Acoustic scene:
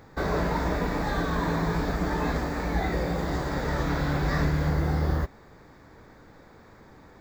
residential area